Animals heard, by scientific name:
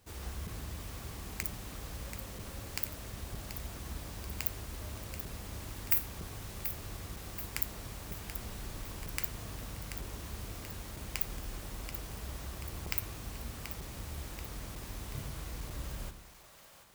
Poecilimon ornatus